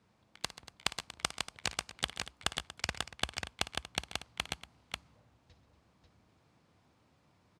Sounds from objects that are beloved to the participant pupils at the Doctor Puigvert school, in Barcelona. The source of the sounds has to be guessed.
doctor-puigvert, mysounds, sonsdebarcelona